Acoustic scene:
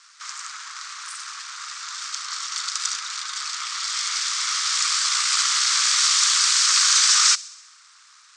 residential area